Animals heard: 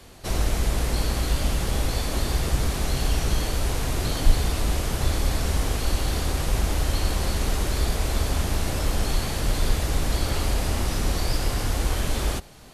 American Goldfinch